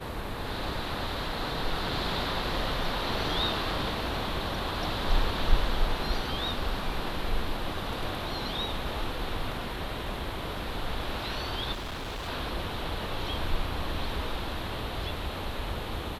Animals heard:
Hawaii Amakihi